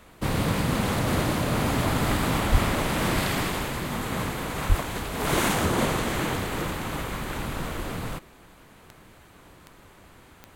porto 19-05-14 quiet to moderate waves on rock beach close recording
Quiet day, close recording of the breaking waves.
waves, walking, rock, sand-beach, vilanova-de-gaia, beach, breaking, Oporto, wave, atlantic, ocean, Duero, sounscape, surf, Douro, soundman, binaural, sea, cavern, Porto